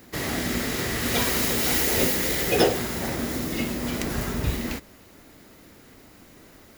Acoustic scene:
restaurant